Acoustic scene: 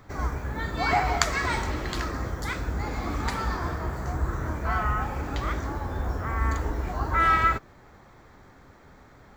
park